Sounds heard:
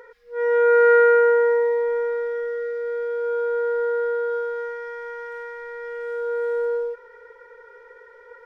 wind instrument and woodwind instrument, musical instrument, music